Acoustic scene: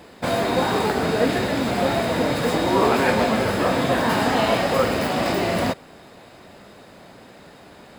crowded indoor